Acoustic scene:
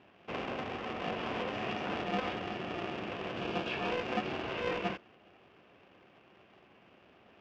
subway